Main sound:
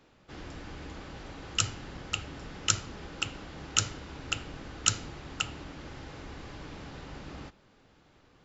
valve